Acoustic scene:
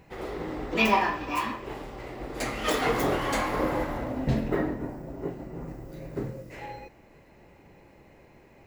elevator